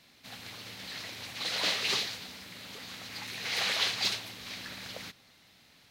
This was recorded next to the shore of the Tennessee River near Savannah in West Tennessee with a Samsung galaxy phone. The video was poor quality however I used Blender to separate the audio from the video. This was altered slightly with Audacity to reduce the constant noise of a distant motor boat.